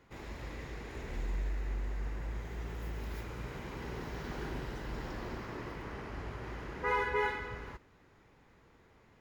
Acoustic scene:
street